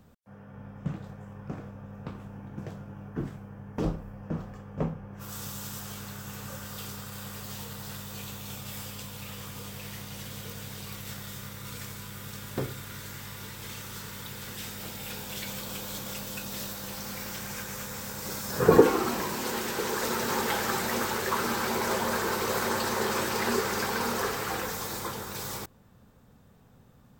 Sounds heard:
footsteps, running water, toilet flushing